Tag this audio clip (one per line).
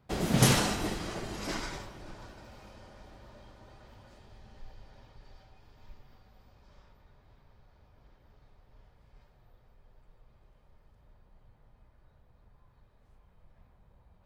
field
recording
Train